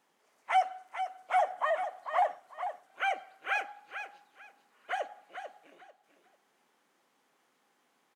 Recording of dog barking in the distance